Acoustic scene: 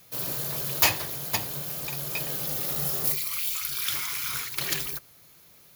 kitchen